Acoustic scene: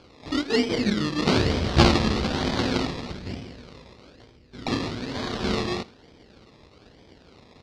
elevator